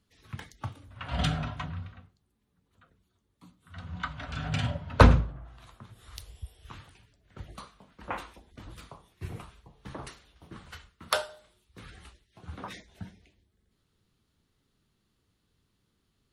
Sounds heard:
footsteps, light switch, wardrobe drawer open close